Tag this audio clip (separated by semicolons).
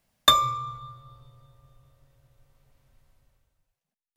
collection; michelsonne; piano; toy